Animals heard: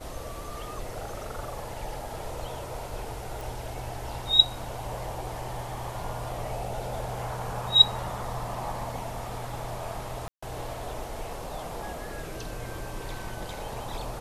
Pygmy Batis